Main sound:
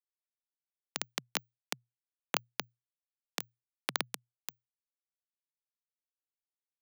fan